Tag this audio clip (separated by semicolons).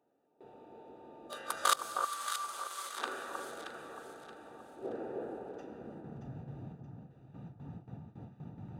field-recording; grinder; poznan; noise; poland; courtyard; machine